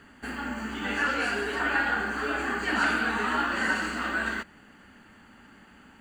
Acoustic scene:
crowded indoor